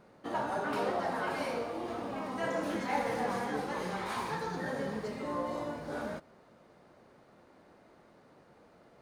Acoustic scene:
crowded indoor